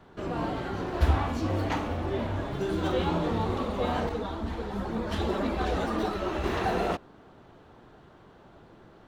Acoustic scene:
cafe